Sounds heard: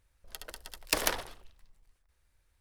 crack, wood